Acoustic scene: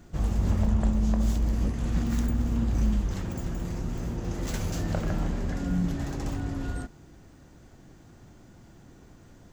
bus